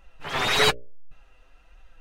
Spacey Quick 1
sci fi flourish - a quicky
laser, science-fiction, teleport, sci-fi, alien